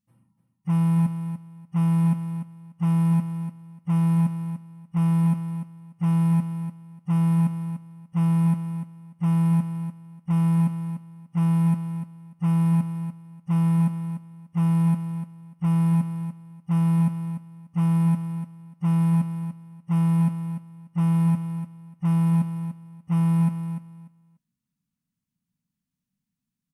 An Iphone vibrating on a table.